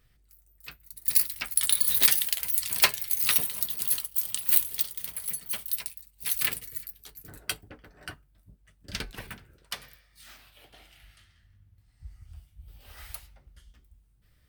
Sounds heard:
door open close, keychain